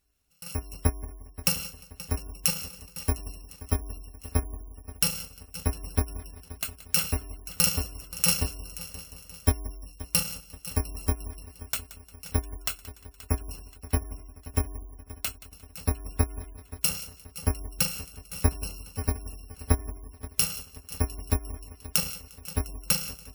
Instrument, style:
drum kit, hiphop